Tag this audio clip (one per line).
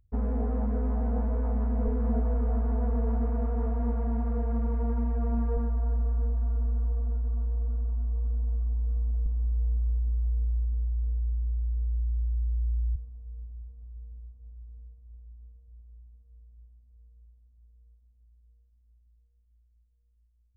creepy
horror
ambient
spooky
thrill
drone
scary
anxious
eerie
sinister
suspense
haunted